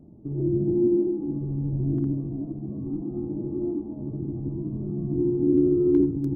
turret tank 2
new tank's turret.